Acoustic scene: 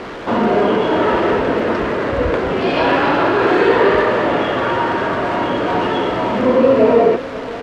subway station